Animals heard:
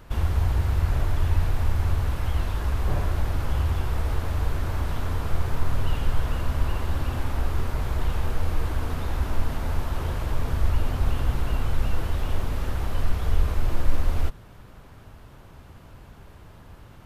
Tufted Titmouse, Yellow-bellied Sapsucker